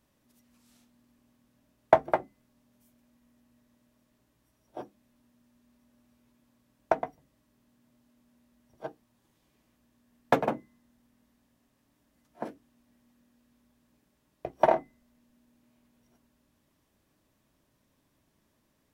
Setting a Glass down